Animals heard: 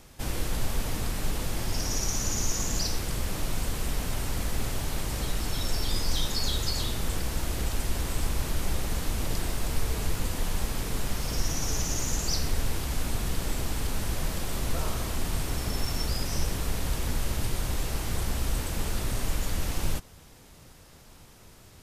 Black-throated Green Warbler, Canada Geese, Northern Parula, Ovenbird